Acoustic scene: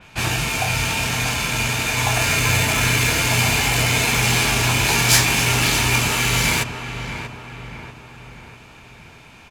restroom